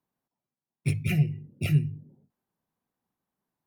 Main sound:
throat clearing